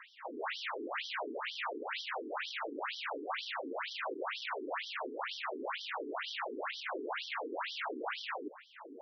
Under the Eiffel tower in Paris : tourists and ducks recorded on DAT (Tascam DAP-1) with a Rode NT4 by G de Courtivron.